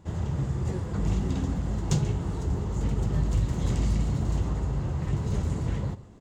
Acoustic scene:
bus